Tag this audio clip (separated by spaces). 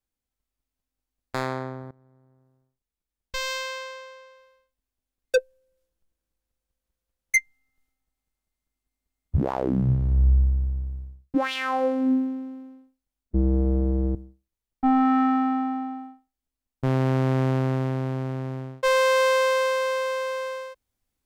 bassdrum electronica fragment oneshot SAMPLE singlehit synthesized synthesizer YAMAHA